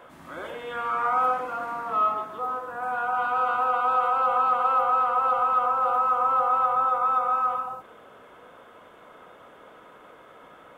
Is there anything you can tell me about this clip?
This is an unedited recording of Hamtramck, MI's Islam call to prayer which is played at several mosques throughout the city several times each day. This particular prayer was the Dhuhr which occurs around lunchtime and was taped near the intersection of Jos Campau and Caniff from only about 100 feet from the loudspeaker. I used a Crown SASS stereo mic plugged into my handheld Tascam Dr 07.